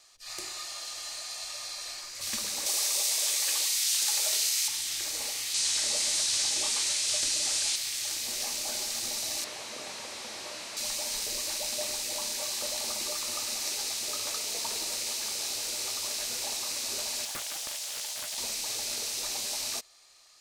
Running water bathroom
Recorded with a crude DIY binaural microphone and a Zoom H-5.
Cut and transcoded with ocenaudio.
bath, bathroom, crude-binaural, drain, drip, home, sink, splash, water